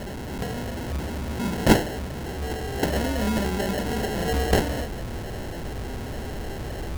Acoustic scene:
restaurant